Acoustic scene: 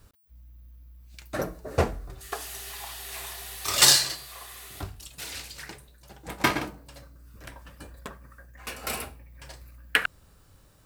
kitchen